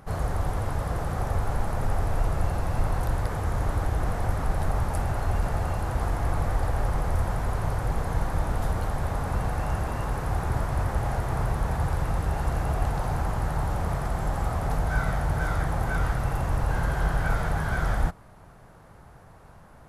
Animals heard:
American Crow